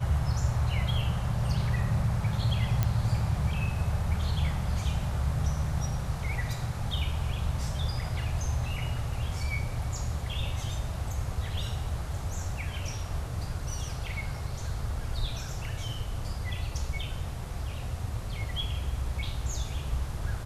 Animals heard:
Gray Catbird, Red-eyed Vireo